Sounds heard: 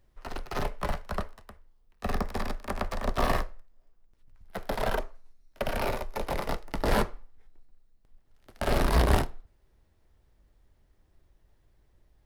tearing